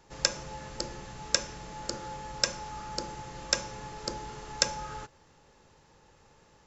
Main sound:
valve